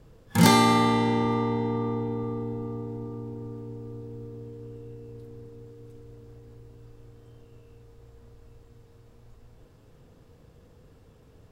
yamaha Bb6
More chords recorded with Behringer B1 mic through UBBO2 in my noisy "dining room". File name indicates pitch and chord.
yamaha, chord, multisample, major, guitar, acoustic